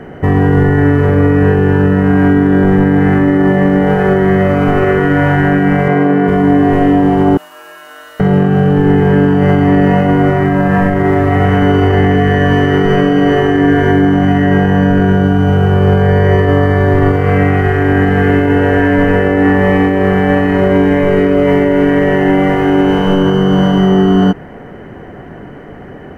aeolian guitar played with hair drier